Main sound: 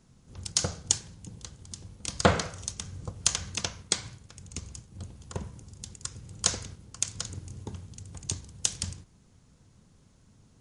fire